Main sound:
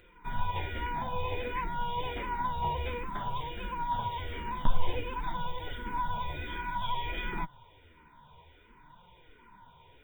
mosquito